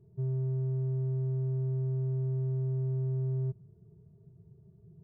TX81z wave2
A raw single oscillator tone from a Yamaha TX81z. Sort of a sine/triangle wave mix.
digital, loop, sample, synth, tone, tx81z, wave, raw, yamaha, synthesis, electronic